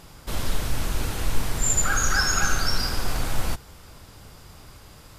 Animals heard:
American Crow, Brown Creeper, Ovenbird